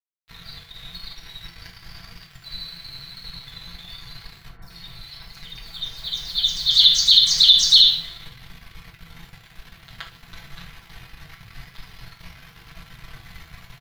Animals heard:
Black-throated Green Warbler, Cedar Waxwing, Ovenbird, Winter Wren